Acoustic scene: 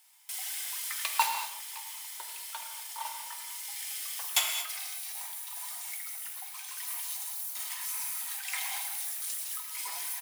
kitchen